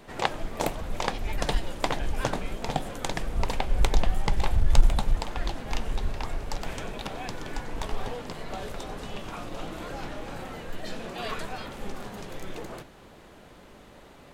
Cracow Old Town - soundscape of the lively atmposphere in Cracow's Old Town in Poland. You can hear many different sounds. I am sure the more times you will listen to it, the more you will hear :) [2017-07-24]
ambience, atmosphere, city, horses, music, old, people, town, violin